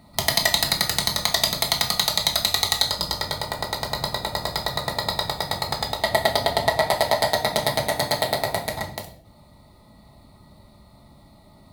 Drilling Fast
Over 1 minute of a fast drilling sound. Made from some sort of clockwork touching the mic and running really fast. Can also sound a bit like a machine gun or another weapon :)
weapon, sci-fi, mechanical, gun, Drilling, tick, mechanism, continuous, machine, pendulum, machine-gun, time, ticking, clockwork, fast, clock, long